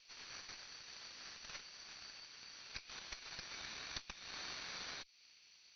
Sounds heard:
wardrobe drawer open close